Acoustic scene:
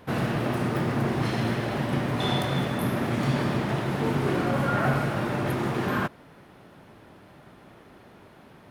subway station